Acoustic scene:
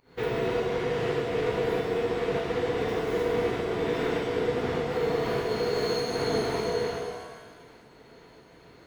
subway